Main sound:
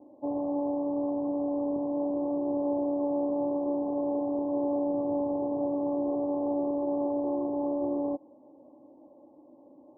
fan